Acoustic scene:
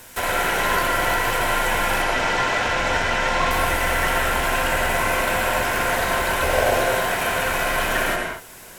restroom